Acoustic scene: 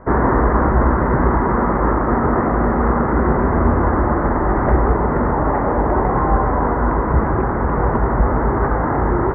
residential area